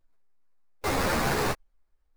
This recording was supposed to be of me screaming, but the microphone was bad quality and it coudn't hear me properly. I'm a loud screamer.
screech, shout, scream, yelling, yell, shouting, weird, loud, screaming